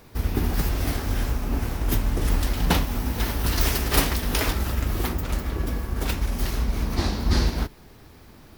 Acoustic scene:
elevator